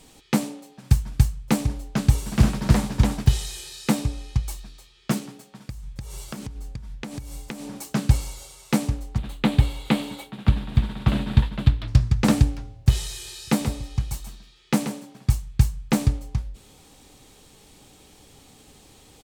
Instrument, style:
drum kit, funk